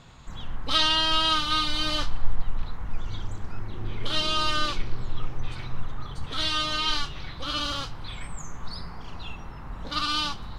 Lamb outside fence in distress, calling to its mother on the other side of the fence. Recorded on a Marantz PMD 661, 23 August 2021, with a Rode NT4.